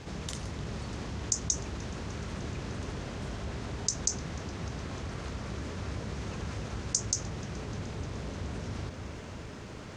meadow with foreground robin
calm meadow, south of France, end of the summer, 6 min.
insects, many flies, some grasshooper, different birs including pheasant (2.03).
A robin is arriving during the recording (3.10) and stays very next to us, on the right hand side, sometimes flitting.
2009
recorded with schoeps AB ORTF
recorded on soundddevice 744T
bird, grasshopper, robin, rural, meadow, insects, France, birds, nature, field-recording